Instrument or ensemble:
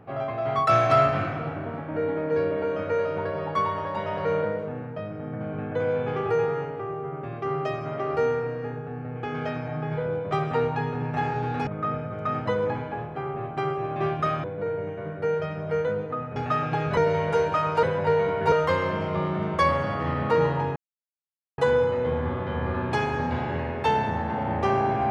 solo piano